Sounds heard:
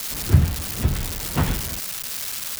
footsteps